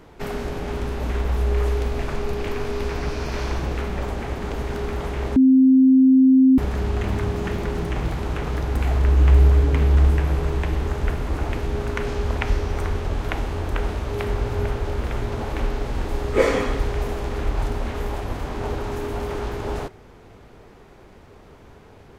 # GO Train passing Union Station Tracks Clacking